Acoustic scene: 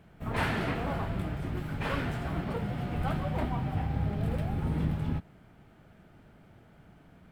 bus